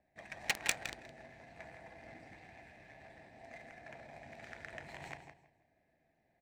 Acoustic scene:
kitchen